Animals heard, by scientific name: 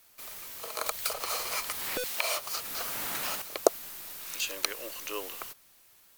Tessellana tessellata